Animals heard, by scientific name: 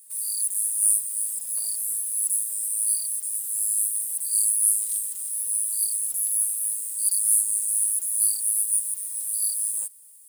Neoconocephalus triops